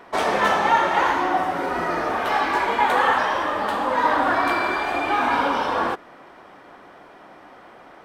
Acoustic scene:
crowded indoor